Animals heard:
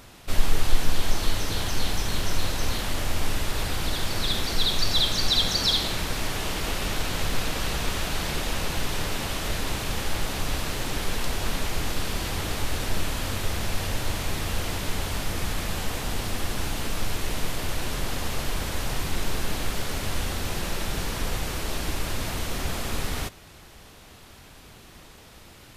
Ovenbird